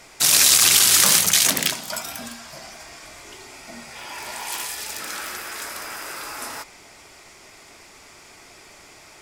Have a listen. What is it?
Me running my shower faucet in my bathroom.